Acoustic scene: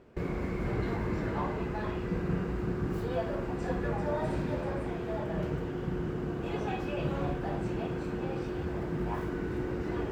subway